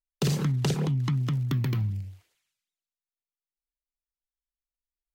wafb fill acoustic 70 razzo
acoustic fills sound-effect
acoustic, fills, sound-effect